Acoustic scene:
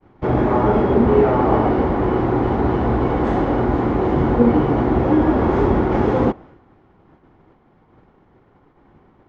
cafe